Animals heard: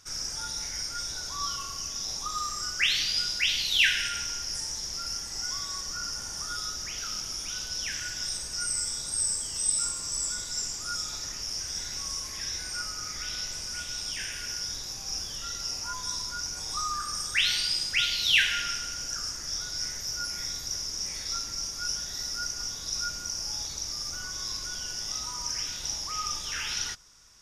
Black-faced Cotinga, Gray Antbird, Hauxwell's Thrush, Screaming Piha, Thrush-like Wren, White-throated Toucan